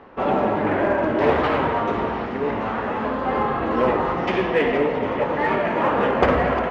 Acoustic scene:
cafe